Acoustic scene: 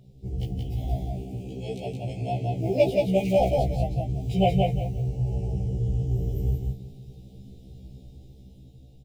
car